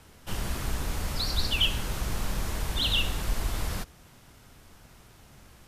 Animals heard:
Red-eyed Vireo